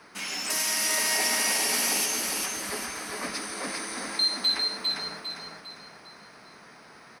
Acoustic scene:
bus